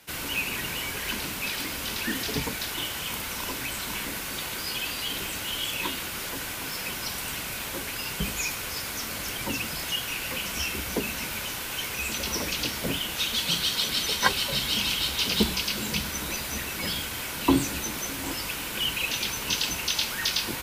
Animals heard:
Gray-backed Camaroptera, Northern Puffback